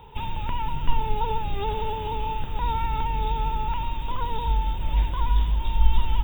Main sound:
mosquito